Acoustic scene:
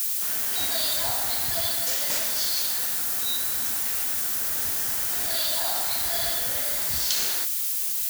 subway station